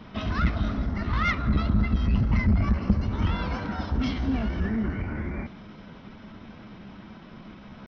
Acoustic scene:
park